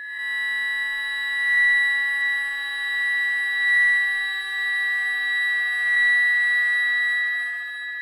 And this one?
High-frequency sine wave with glassy blips. Made on an Alesis Micron.